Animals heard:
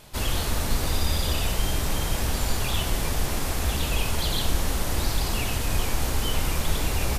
American Robin, Red-eyed Vireo, Song Sparrow